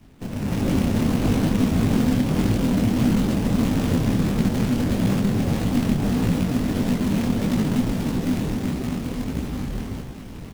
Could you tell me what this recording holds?
This is a sound I recorded at "Bobigny-Pantin-Raymond Queneau" subway station in the outskirts of Paris. There is a very interesting acoustical phenomena happening there each time a train leaves the station haeding to Bobigny: a few seconds after the train has left the platform, a huge, dark and overwhelming "roar" can be heard in the tunnel. I don't think this is unique, but it certainly is fun to listen to (!) Recorded with a zoom h2n in X/Y stereo mode.